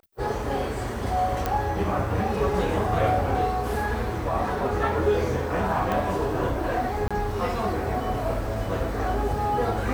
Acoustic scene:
cafe